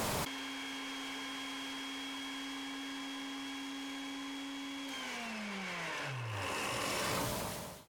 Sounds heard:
domestic sounds and home sounds